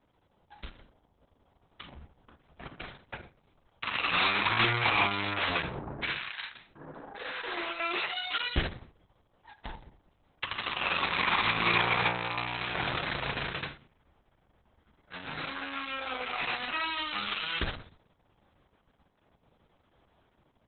school bus truck ext back door open, close metal creak groan long
bus, ext, groan, creak, door, school, close, back, open, truck, long